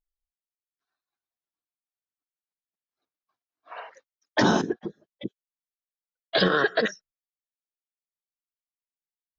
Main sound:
cough